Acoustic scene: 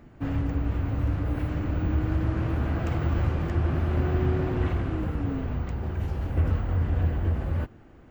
bus